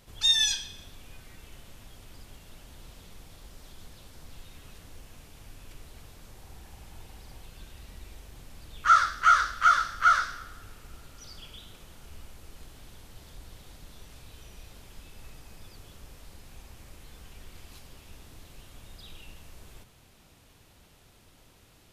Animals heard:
American Crow, Blue Jay, Ovenbird, Red-eyed Vireo